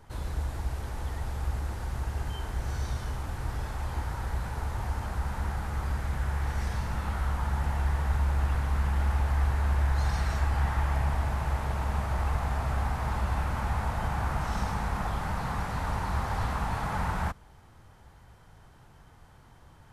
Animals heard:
Gray Catbird